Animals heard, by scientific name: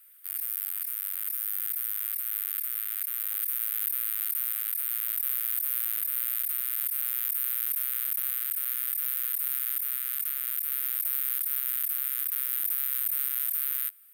Pycnogaster jugicola